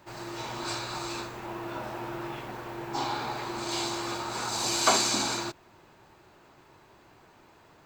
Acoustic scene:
elevator